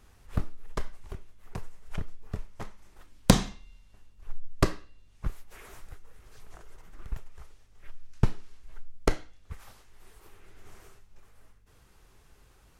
Basket Ball
basket, sport, basketball, ball